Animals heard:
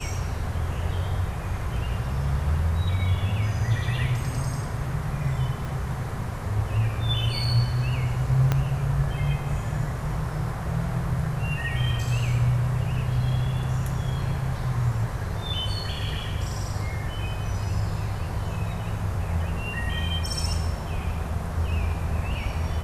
American Robin, Wood Thrush